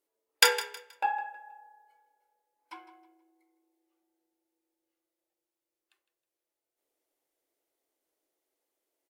Piano strings 2
These sounds are from new strings not yet at nominal tension, I move the tuning key plucking. Plus some noise coming from the key.